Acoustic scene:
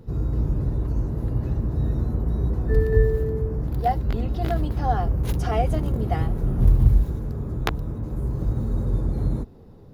car